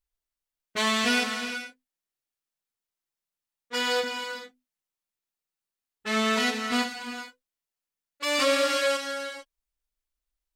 14 saxes bL
Modern Roots Reggae 14 090 Bmin A Samples
14, Reggae, Samples